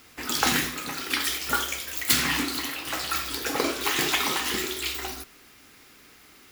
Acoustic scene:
restroom